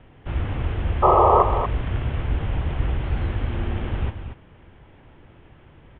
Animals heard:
unidentified bird